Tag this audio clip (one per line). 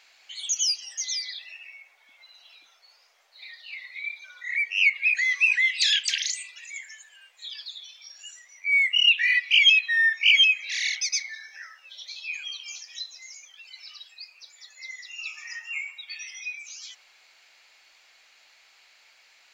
bird
birds
birdsong
nature
sing
spring
tweet